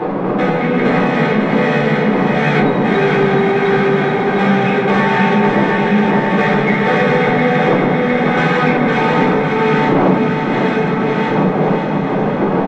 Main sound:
guitar